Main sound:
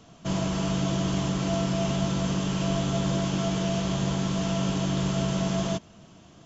pump